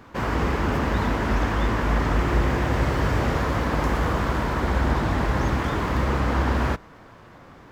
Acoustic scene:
street